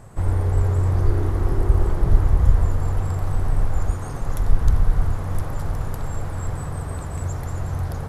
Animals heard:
Golden-crowned Kinglet